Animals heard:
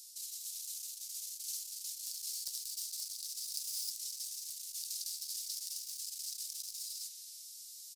Winter Wren